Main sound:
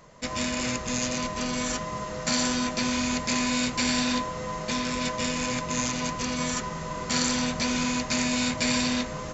slide rail